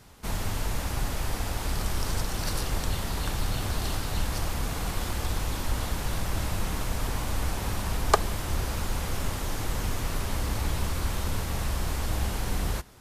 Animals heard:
Ovenbird